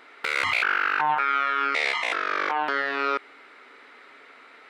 Glitch Bass 001
bass, dance, electronic, glitch, loop, synth, techno, trance